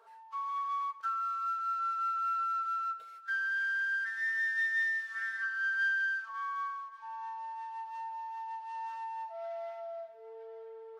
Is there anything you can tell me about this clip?
Flauta de armónicos
arm, instrument, flute, acoustic, flauta